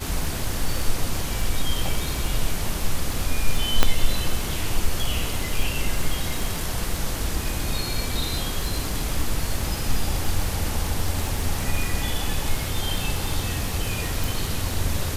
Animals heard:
Hermit Thrush, Scarlet Tanager, Yellow-bellied Sapsucker